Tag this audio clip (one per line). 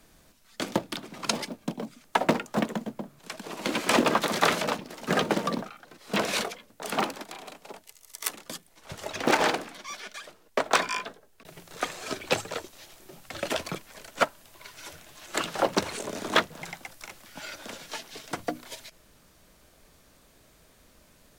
foley
handling
Wood